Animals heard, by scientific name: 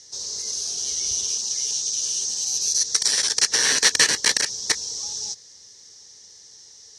Magicicada cassini